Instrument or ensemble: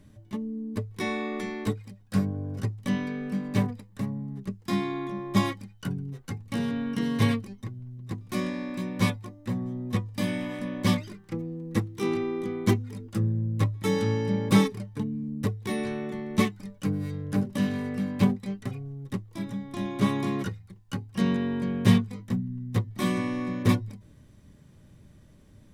acoustic guitar